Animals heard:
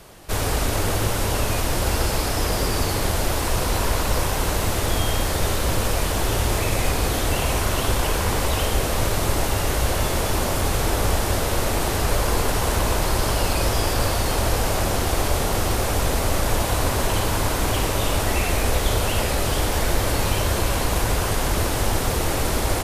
Black-headed Grosbeak, Orange-crowned Warbler